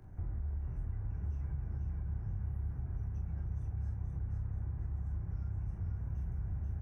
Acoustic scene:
car